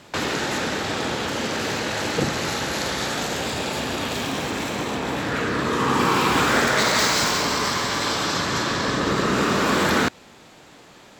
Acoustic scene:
street